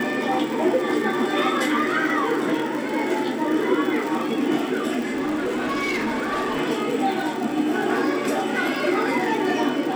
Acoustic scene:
park